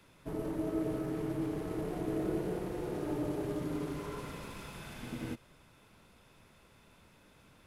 Sound squeezed, stretched and granulated into abstract shapes
granular, ambient